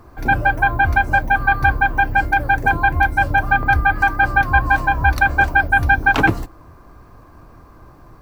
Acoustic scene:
car